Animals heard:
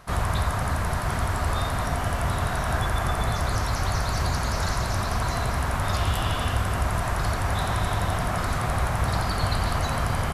Red-winged Blackbird, Song Sparrow, Swamp Sparrow